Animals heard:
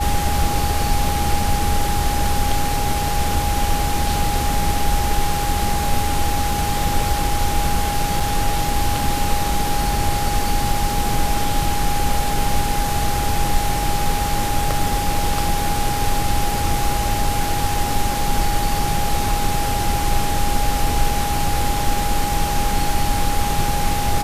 Black-throated Green Warbler